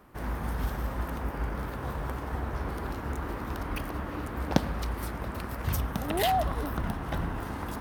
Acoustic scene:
residential area